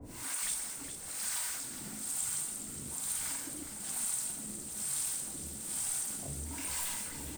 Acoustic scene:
restroom